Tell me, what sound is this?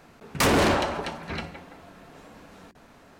Door Slam
This is the sound of my dorm room door being slammed as heard from the hallway side
Recorded on a cannon camcorder
Door, Dorm, Loud, Room, Slam, Slamming